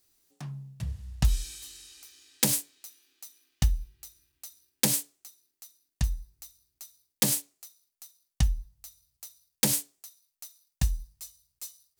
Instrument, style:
drum kit, rock